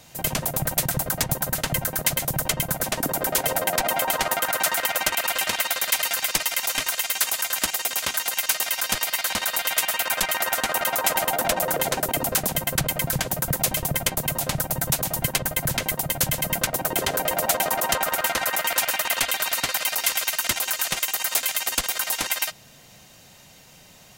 insect city
Good background sound for insect video. I made it in fruity loops
background, creeping, insects, song